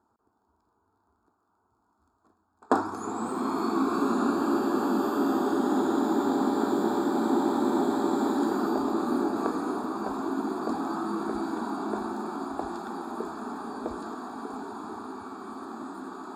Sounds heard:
footsteps, vacuum cleaner